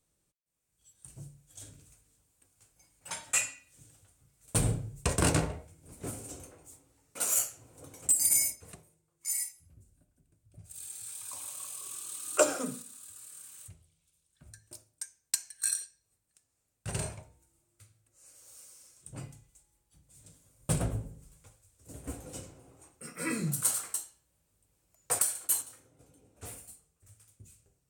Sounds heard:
cutlery dishes, door open close, footsteps, running water, wardrobe drawer open close